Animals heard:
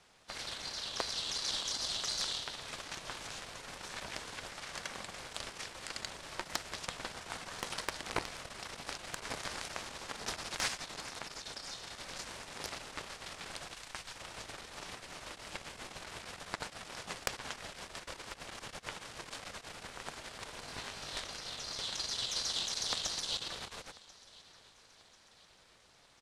Ovenbird